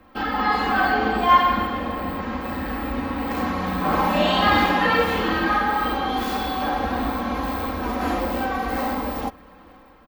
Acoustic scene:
cafe